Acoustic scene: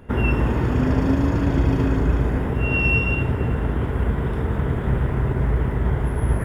street